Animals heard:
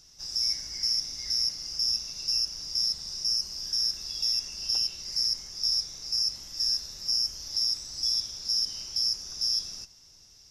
Buff-throated Woodcreeper, Dusky-throated Antshrike, Gray Antbird, Ringed Antpipit